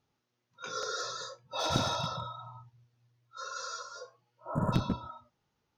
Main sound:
sigh